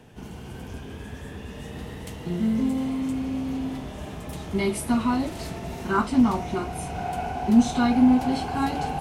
A ride by Nuernberg U-bahn. Ambience, people, voice announcing names of stations and a bell announcing closing of the doors. Recorded by Zoom H4n and normalized.
Travel, Public, Ride, Subway, Ambience, Metro, Transport, Nuernberg